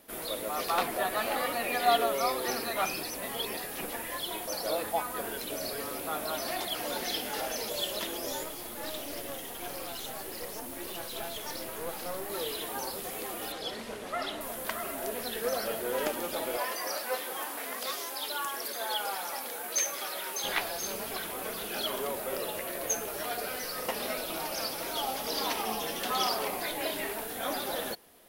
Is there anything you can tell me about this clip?
Mercado :: Market
Mercado semanal en una calle del pueblo, conversaciones de personas, fondo de pájaros.
Weekly market in a village street, conversations of people, birds background.
Grabado/recorded
ZOOM H2 + SENNHEISER MKE 400
La-Adrada, market, mercado, people, Spain, talking, urban-life, urbano